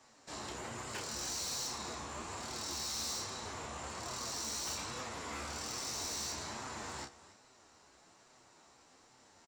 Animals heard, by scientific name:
Neotibicen robinsonianus